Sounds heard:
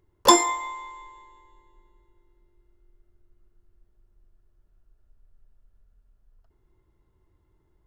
piano, keyboard (musical), musical instrument, music